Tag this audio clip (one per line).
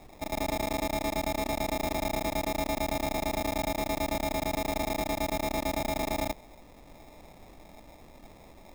dialogue
high
text
video
blip
voice
games
sample
game